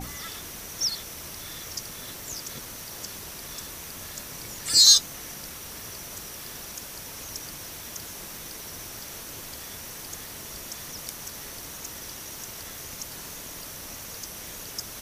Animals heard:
Hadada Ibis